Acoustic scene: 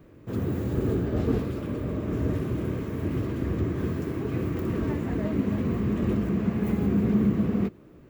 subway